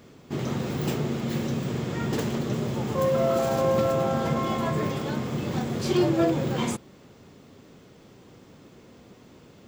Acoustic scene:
subway